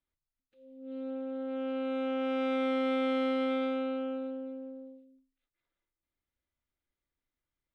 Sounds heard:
wind instrument and woodwind instrument, musical instrument, music